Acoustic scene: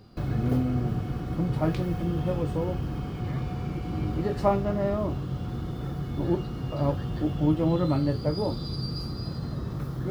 subway